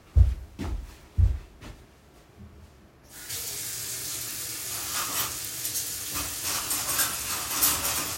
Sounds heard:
cutlery dishes, footsteps, running water